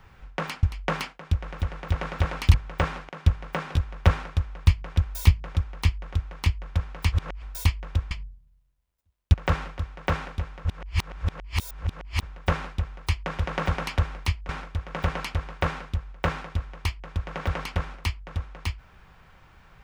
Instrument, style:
drum kit, rock